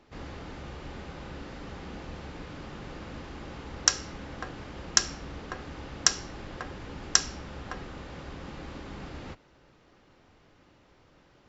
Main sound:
valve